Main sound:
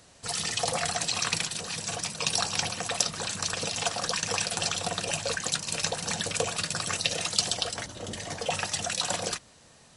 drip